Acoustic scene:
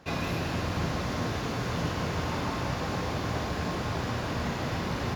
subway station